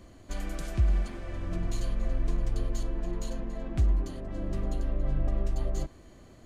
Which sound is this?
Music for games, movies, or just listen to!
Enjoy and follow me!
Album: Awakening
Genre: Retrowave, Chillwave, Electronic.
Purpose: Concentration and meditation!
Description:
Awakening album - designed to help people who need high concentration.
Enjoy human!
The best regards,